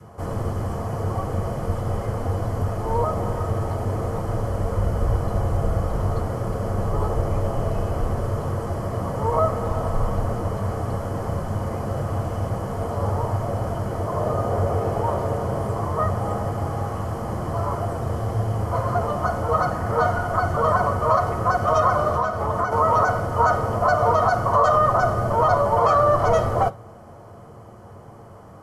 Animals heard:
Canada Goose, Red-bellied Woodpecker, Red-winged Blackbird